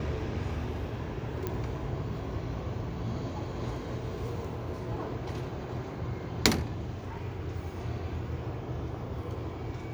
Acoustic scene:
street